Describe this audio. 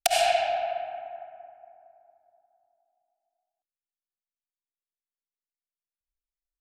rim shot 1
a dark and distorted rim shot sound
dark, distorted, hit, reverb, rim, sample, shot, sound, wave